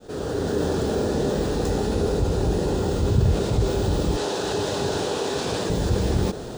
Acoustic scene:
elevator